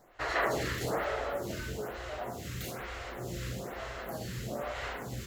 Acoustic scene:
restaurant